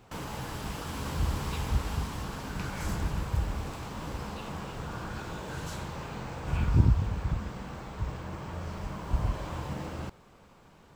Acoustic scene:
residential area